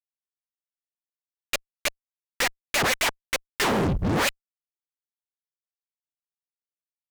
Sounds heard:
scratching (performance technique), musical instrument, music